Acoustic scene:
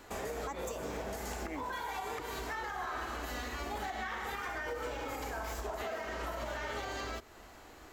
cafe